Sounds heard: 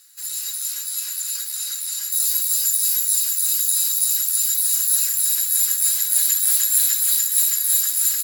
tools